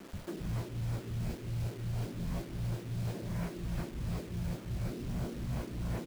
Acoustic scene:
elevator